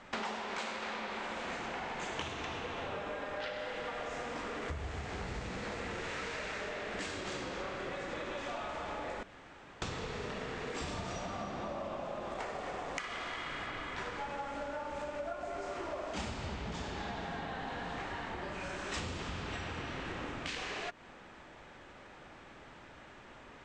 Hockey game behind goal wide 2
Empty hockey stadium where a few locals play a regular game.
skating, players, Ice, shouting, hockey, stick, cracking, man